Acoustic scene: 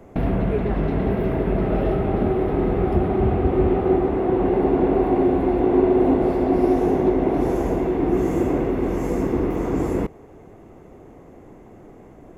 subway